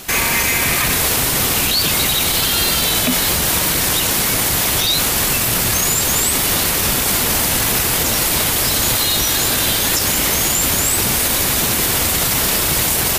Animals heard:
Red-cheeked Cordonbleu